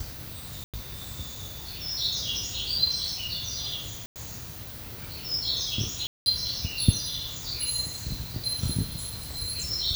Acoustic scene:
park